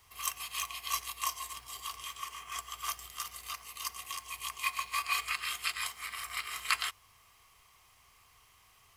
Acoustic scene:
restroom